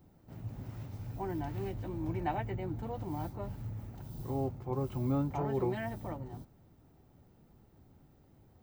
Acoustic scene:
car